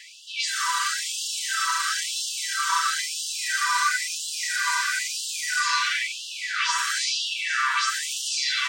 1.This sample is part of the "Padrones" sample pack. 2 minutes of pure ambient droning soundscape. Sweeping atmosphere, again very ambient.